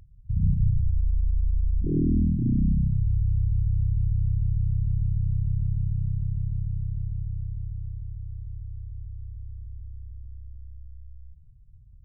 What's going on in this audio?
lf-tones
Combination of the low frequency bass sounds. Re-verb and other effects added to create a dark and serious mood.
bass, low-frequency, tones